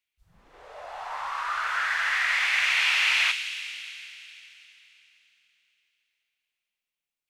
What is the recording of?
white noise-fx
fx, sounddesign, white-noise